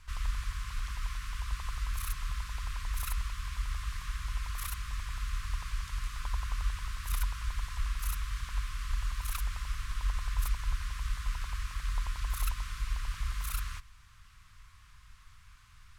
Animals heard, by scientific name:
Pterolepis spoliata